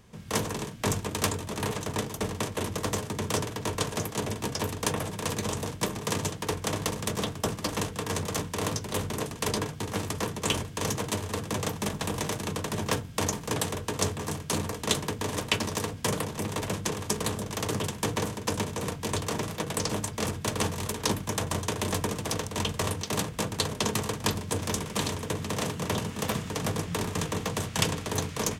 2 of 5. Close mic'd raindrops on a window air conditioner. Narrow stereo image. Some distant street noise. Try layering all five or panning them to surround channels.